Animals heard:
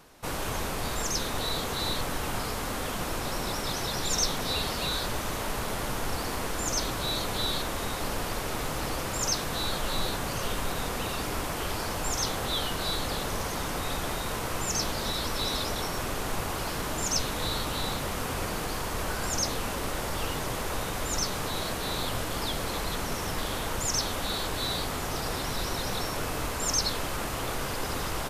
Dusky Flycatcher, Green-tailed Towhee, MacGillivray's Warbler, Mountain Chickadee, Mountain Quail, Red-breasted Nuthatch, Western Tanager, Yellow-rumped Warbler